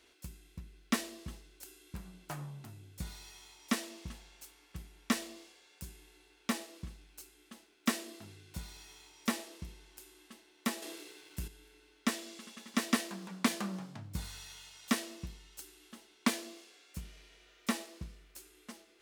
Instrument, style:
drum kit, rock